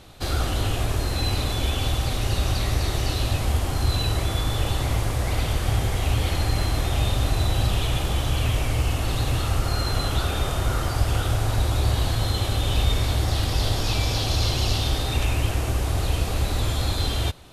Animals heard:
American Crow, Black-capped Chickadee, Ovenbird, Red-eyed Vireo, Veery